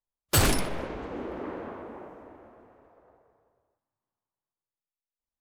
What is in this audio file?
1911 Comedian Pistol
LOUD!!!!! Here's another 1911 pistol sound designed to sound like the one the Comedian used in Watchmen. Enjoy.